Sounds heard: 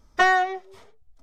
wind instrument and woodwind instrument, musical instrument, music